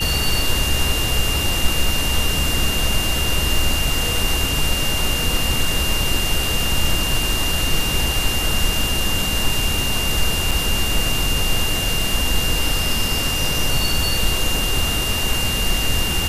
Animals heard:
Black-throated Green Warbler